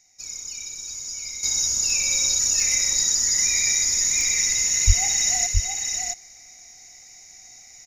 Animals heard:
Goeldi's Antbird, Gray-fronted Dove, Hauxwell's Thrush, Plumbeous Antbird, Plumbeous Pigeon, Rufous-fronted Antthrush, Thrush-like Wren